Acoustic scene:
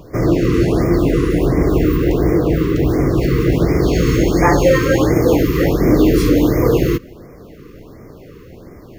subway